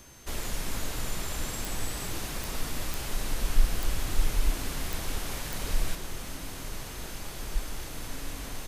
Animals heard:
Golden-crowned Kinglet